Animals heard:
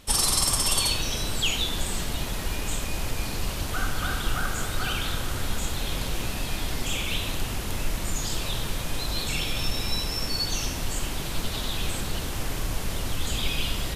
American Crow, Black-capped Chickadee, Black-throated Green Warbler, Blue-headed Vireo, Eastern Wood pewee, Red Squirrel, Red-eyed Vireo, Tufted Titmouse, Unknown Mammal